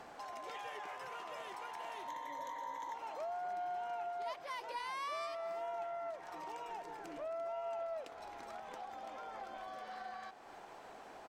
JMstatechampionshipgame3 defense LibertyUniversity Dec2011
The state championship game for VHSL AA div3: James Monroe (my alma mater) v Brookville at the Liberty University football stadium. The recording is taken on the James Monroe side of the stands. The crowd cheers for the defense, the band is playing, TCB is a common school cheer it simultaneously stands for "Tough City Boys" and "Taking Care of Buisness". I was a great game and the crowd was really into it here in the third quarter.
James-Monroe-High-School, TCB, cheering, crowd, defense, football, state-championship